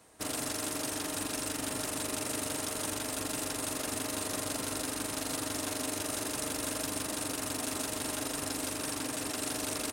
film projector 04
cinecitt, projector, film